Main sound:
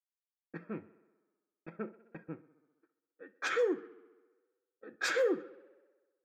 sneeze